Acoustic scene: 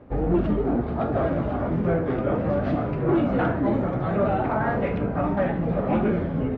crowded indoor